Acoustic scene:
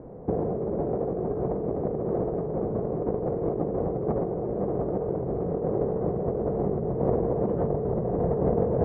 subway